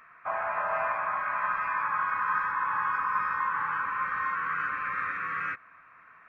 Someones in your house
Experimenting with delay and pitch with piano.
horror, creepy, sound, ambiance, piano, noise